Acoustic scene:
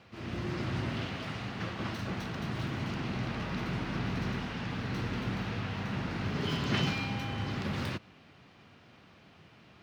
bus